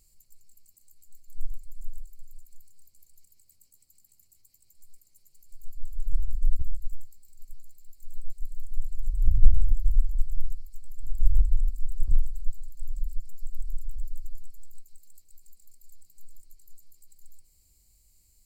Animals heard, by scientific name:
Decticus albifrons